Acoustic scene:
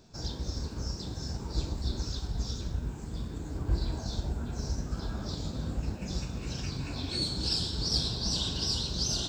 residential area